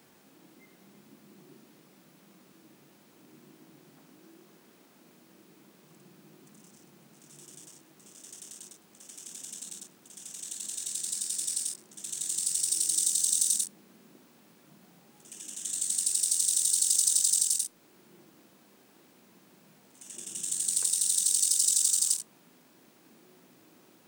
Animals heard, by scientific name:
Chorthippus biguttulus